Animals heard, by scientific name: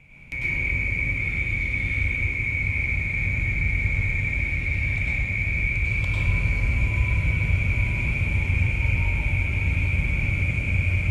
Gryllotalpa orientalis